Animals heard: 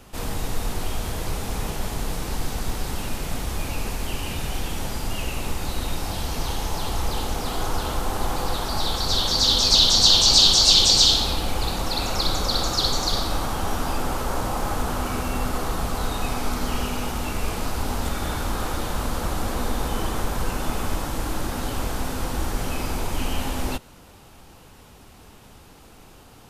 American Robin, Black-throated Blue Warbler, Black-throated Green Warbler, Ovenbird, Wood Thrush